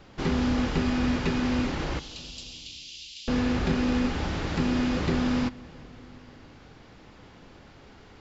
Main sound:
slide rail